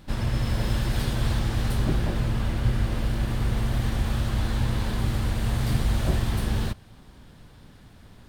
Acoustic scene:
bus